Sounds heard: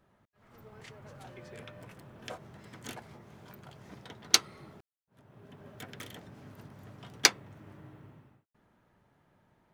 motor vehicle (road), vehicle